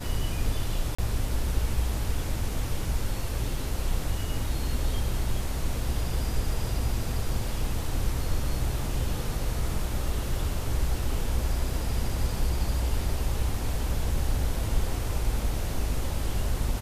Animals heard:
Dark-eyed Junco, Hermit Thrush